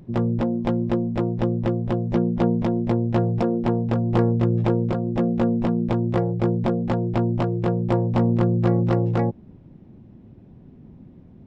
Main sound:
guitar